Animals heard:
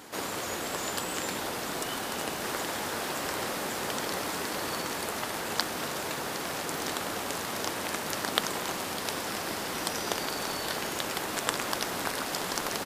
Black-throated Green Warbler, Blackburnian Warbler, Purple Finch